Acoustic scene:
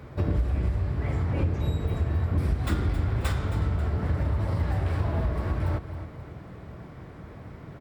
subway station